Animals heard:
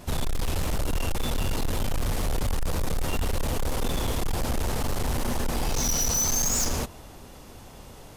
Barred Owl, Blue Jay, Hermit Thrush